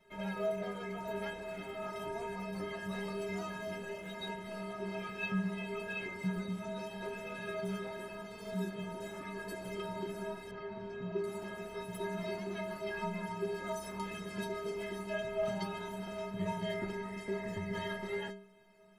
paro salud confusam 03 - tambores y carabineros
Unos carabineros se organizan por radio mientras suenan los ultimos tambores, en esquina mc iver con monjitas
crowd, people, gente, protesta, chile, policia, nacional, calle, ministerio, pacos, confusam, protest, street, salud, santiago, strike, paro, cops, carabineros